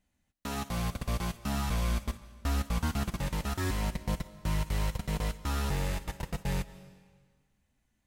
Well... No better name is given for now.
It's a custom made bass lead, nothing biggie :)
bass, bassy, big, dupstep, EQ, house, lead, massive, sequence, tracker, trance